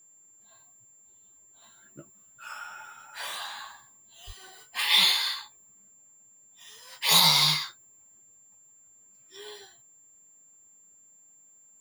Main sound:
sigh